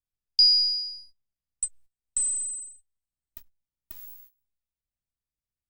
metallic synth cymbals
analog, poly